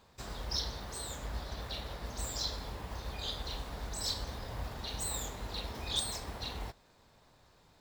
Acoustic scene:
park